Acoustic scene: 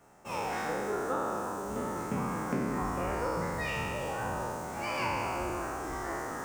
park